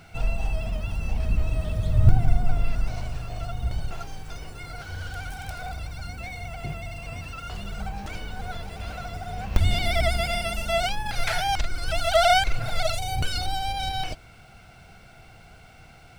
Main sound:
mosquito